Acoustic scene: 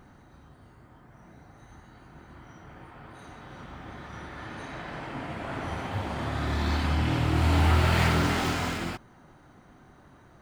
street